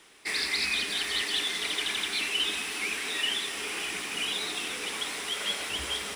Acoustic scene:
park